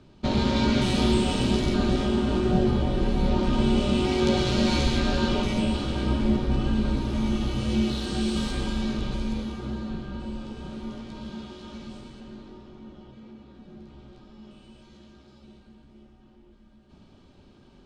strange worlds 02 16 bit 48000khz
3 samples blended together.very spacey sound.
ambient, space, wierd